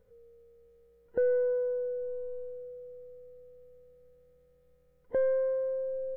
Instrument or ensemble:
electric guitar